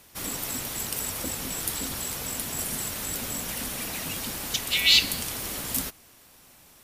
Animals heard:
Fork-tailed Drongo